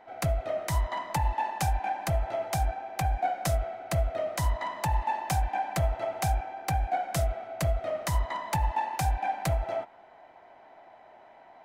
Fainted Music Jam